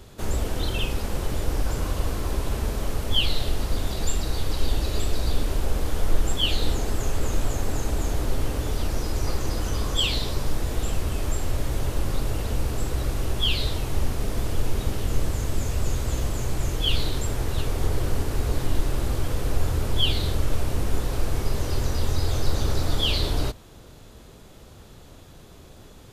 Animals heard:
Black-and-white Warbler, Nashville Warbler, Ovenbird, Red-eyed Vireo